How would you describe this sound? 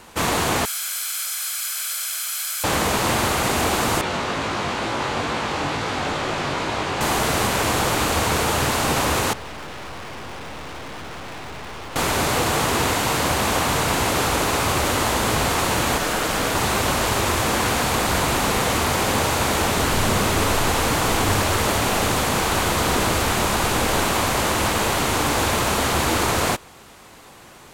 Little dam
Water streams on a dam beetween two ponds.
dam, water, stream